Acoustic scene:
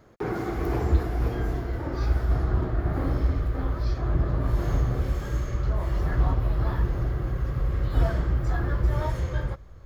subway